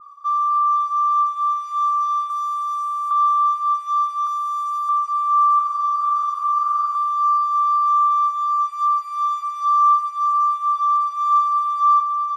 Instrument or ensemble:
baroque soprano recorder